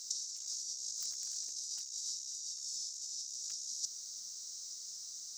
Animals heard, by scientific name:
Megatibicen dealbatus